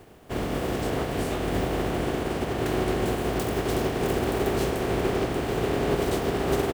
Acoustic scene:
subway